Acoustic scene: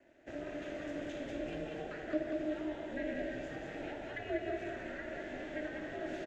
crowded indoor